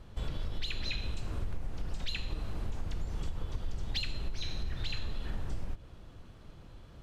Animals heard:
American Robin